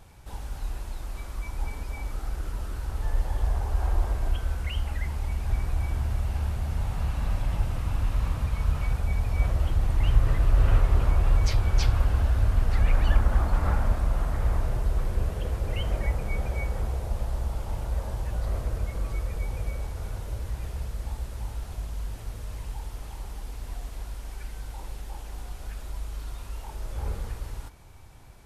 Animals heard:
Common Bulbul, Sulphur-breasted Bushshrike